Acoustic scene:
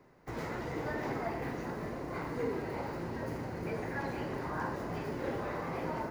subway station